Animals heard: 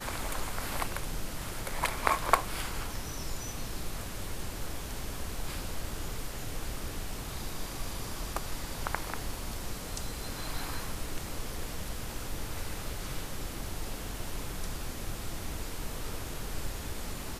Brown Creeper, Yellow-rumped Warbler